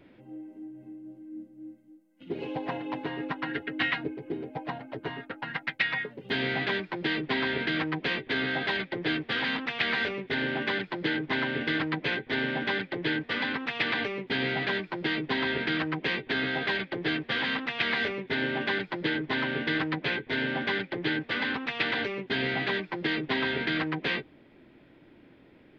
The chase - 27:12:2020, 19
chase, dance, electro, electronic, house, loop, music, synth, techno